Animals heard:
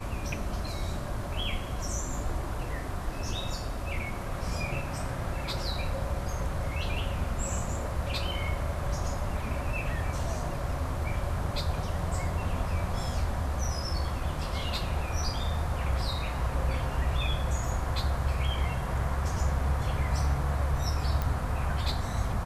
Gray Catbird, Red-winged Blackbird